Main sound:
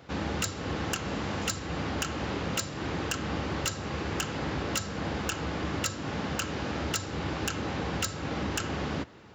valve